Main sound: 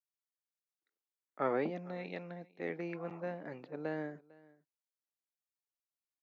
sigh